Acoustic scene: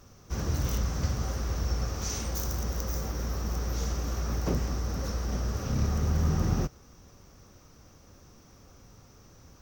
bus